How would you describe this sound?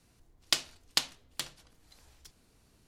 FX Hojas golpes
Golpes de hojas sobre una mesa de madera